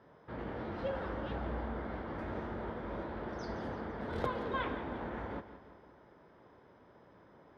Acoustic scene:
residential area